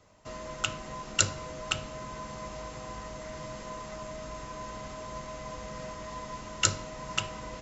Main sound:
valve